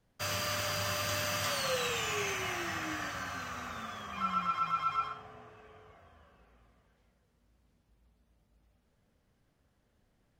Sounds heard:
phone ringing, vacuum cleaner